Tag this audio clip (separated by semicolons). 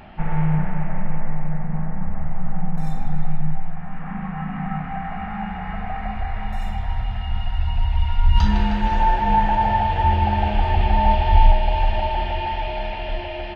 ambiance; ambience; ambient; background; background-sound; clicks; general-noise; Logo; logos; menu; reversed; synth; tone; white-noise